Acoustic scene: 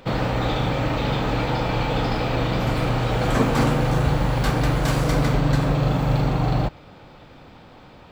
elevator